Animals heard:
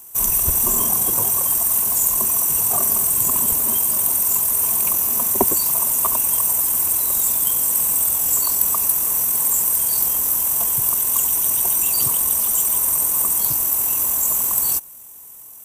Gray Apalis, Spectacled Weaver